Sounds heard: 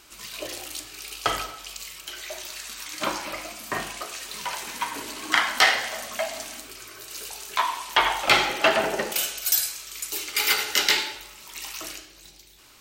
cutlery dishes, running water